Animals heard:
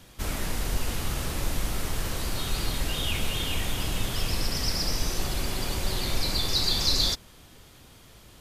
Black-throated Blue Warbler, Ovenbird, Veery